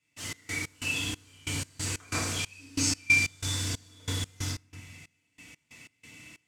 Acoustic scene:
park